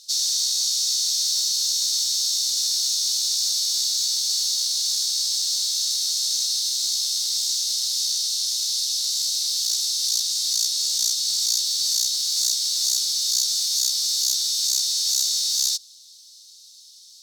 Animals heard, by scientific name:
Megatibicen dealbatus